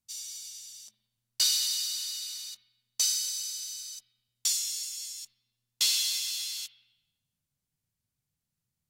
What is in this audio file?
1983 Atlantex MPC analog Drum Machine cymbal sounds choked